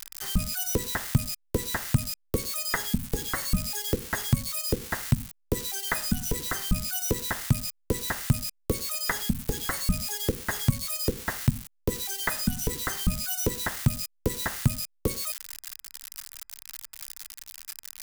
electronic loop chiptune background game